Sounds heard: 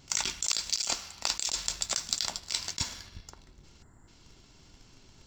wood